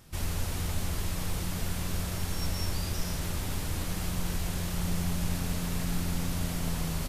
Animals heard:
Black-throated Green Warbler